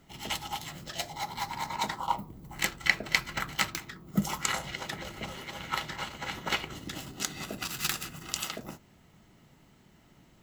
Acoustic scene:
restroom